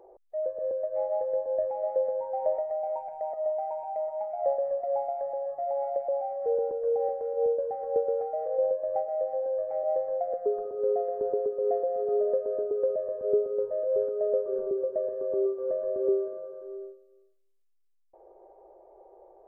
ARPS B - I took a self created Bell sound from Native Instruments FM8 VSTi within Cubase 5, made a little arpeggio-like sound for it, and mangled the sound through the Quad Frohmage effect resulting in 8 different flavours (1 till 8). 8 bar loop with an added 9th bar for the tail at 4/4 120 BPM. Enjoy!